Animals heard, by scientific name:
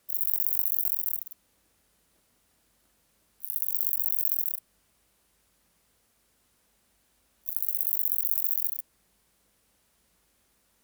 Conocephalus fuscus